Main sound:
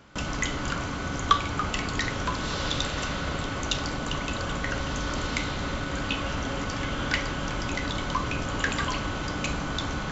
pump